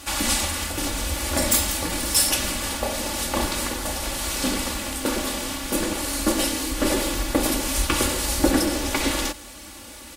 porch door lock
Nine-story building. Open door-lock on the porch and go. Hear footsteps.
Recorded at 2012-10-14.
door-lock, city, porch, footstep, lock, steps, town, step